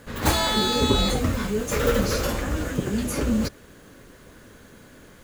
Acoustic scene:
bus